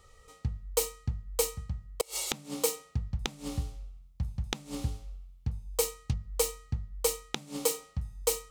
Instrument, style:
drum kit, funk